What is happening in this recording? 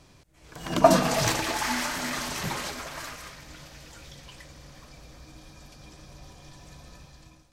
Pulling a WC chain
This sound was recorded at the Campus of Poblenou of the Pompeu Fabra University, in the area of Tallers in men bathroom, corridor A .It was recorded between 14:00-14:20 with a Zoom H2 recorder. The sound consist in a liquid and low frequency sound produced when the water flows on the bath.
bath, bathroom, campus-upf, chain, UPF-CS12, water